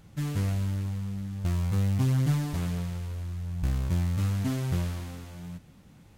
Part of the Beta loopset, a set of complementary synth loops. It is:
* In the key of G mixolydian, following the chord progression G7sus4 Fsus2.
110bpm, synth